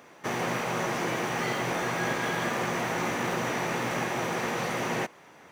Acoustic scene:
cafe